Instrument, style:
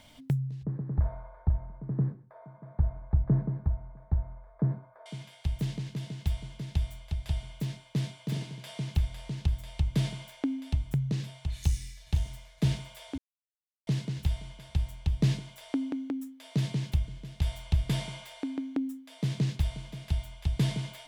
drum kit, rock